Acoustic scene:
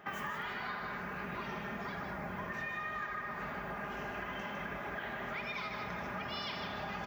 park